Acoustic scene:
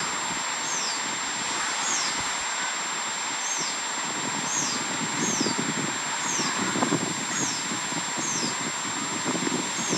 park